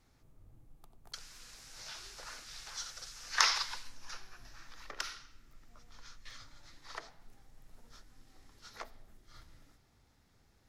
Sonic Snaps GEMSEtoy 30
sonic, sounds